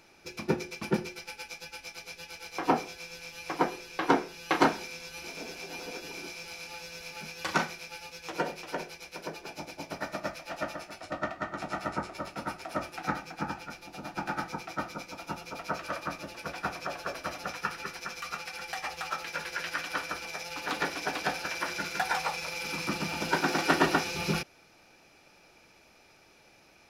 Scratching cello in electroacoustic music
This is a recording made in a rehearsal session for an electroacoustic orchestra. The cello's wooden body is scratched with hand and the resulting sound is transformed in an electroacoustic orchestra.
geo-ip, cello, scratching, creaking, electro-acoustic